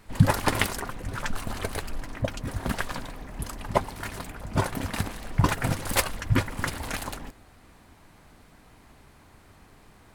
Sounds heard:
boiling, liquid